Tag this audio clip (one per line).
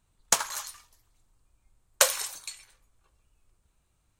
Beer-bottles-breaking
Liquid-filled
Bottle-smashing